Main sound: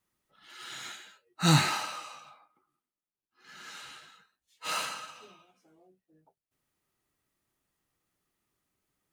sigh